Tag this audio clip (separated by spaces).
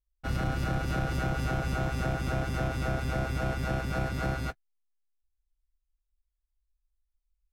110 bass beat bpm club dance dub dub-step dubstep effect electro electronic lfo loop noise porn-core processed rave Skrillex sound sub synth synthesizer techno trance wah wobble wub